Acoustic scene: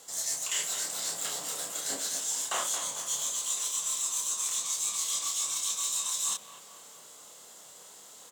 restroom